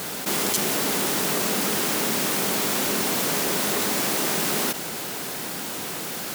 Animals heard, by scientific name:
Poecilimon thoracicus